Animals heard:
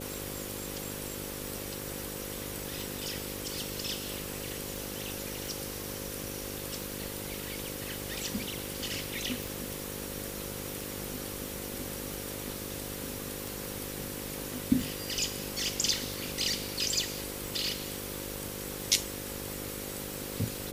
White-browed Sparrow-Weaver